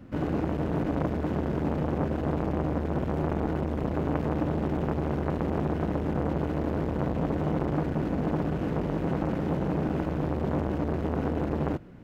In-flight Ambience - Boeing - 737-838
1:29 of in-flight ambience of a Boeing 737 (800 series) passenger jet owned by Qantas. About 1/2 way between Brisbane and Adelaide.
aeroplane, aircraft, airplane, ambience, cabin-noise, field-recording, jet, jet-engine, machines